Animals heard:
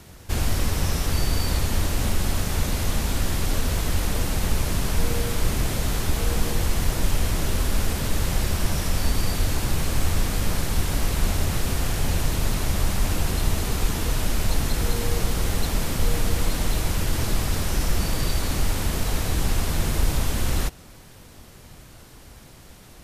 Black-throated Green Warbler, Red Crossbill